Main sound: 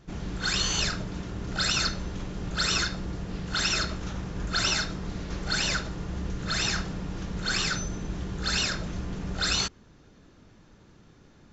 slide rail